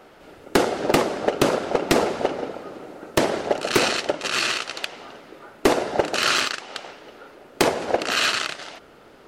Raw audio of standard fireworks that leave a crackling sound.
An example of how you might credit is by putting this in the description/credits: